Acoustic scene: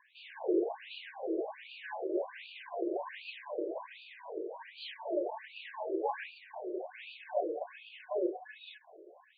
subway